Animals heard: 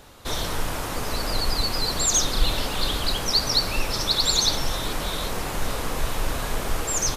Mountain Chickadee, Yellow-rumped Warbler